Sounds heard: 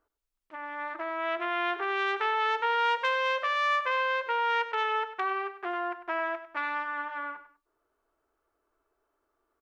trumpet, brass instrument, musical instrument, music